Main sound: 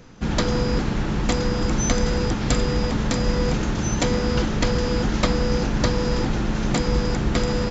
slide rail